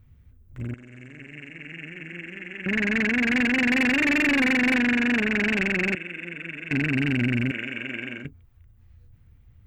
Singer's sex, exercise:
male, scales